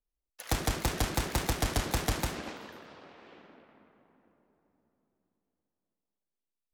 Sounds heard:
gunshot and gunfire, explosion